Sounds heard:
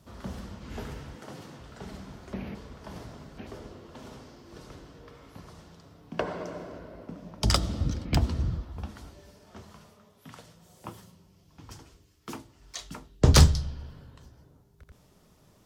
door open close, footsteps